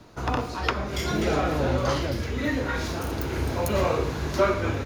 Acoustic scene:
restaurant